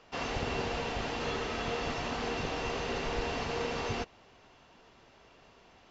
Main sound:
fan